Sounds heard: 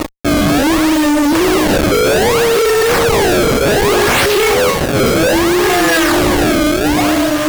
female singing, human voice, singing